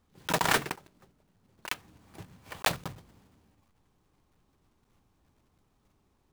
A garden gate bolt being slid open and closed. Recorded using a Zoom H4N. Very little atmosphere noise.